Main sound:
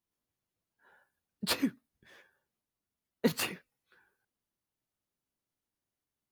sneeze